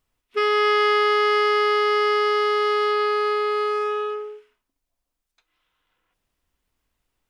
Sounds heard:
wind instrument and woodwind instrument, musical instrument, music